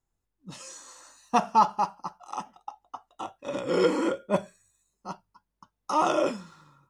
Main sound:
laughter